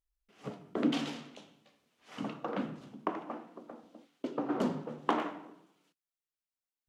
Plastic chair knocked over
Kicked and dropped a plastic chair onto the carpet
Recorded on the Zoom H6
Chair, Kicked